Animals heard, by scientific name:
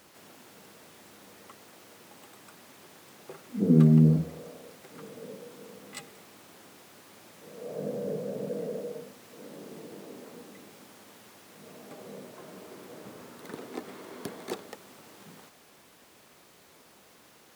Baetica ustulata